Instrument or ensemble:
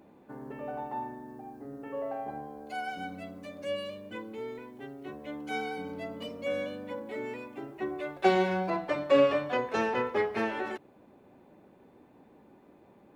accompanied violin